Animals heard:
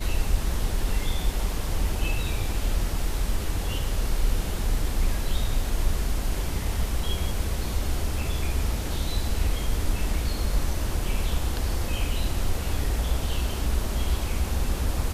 Red-eyed Vireo